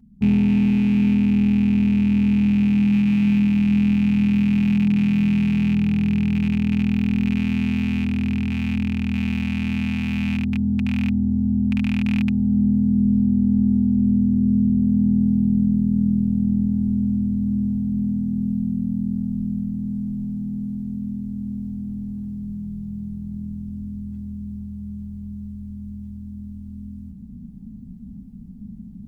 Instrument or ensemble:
grand piano